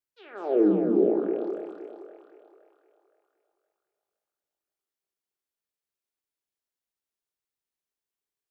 Diversion Squelch 1
Pretty self explanatory, a classic psy squelch :)